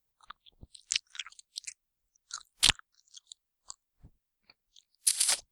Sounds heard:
chewing and mastication